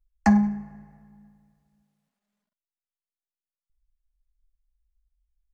Metal Timbale 017
drum, pack, kit, god